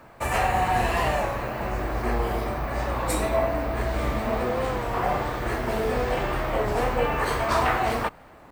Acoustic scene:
cafe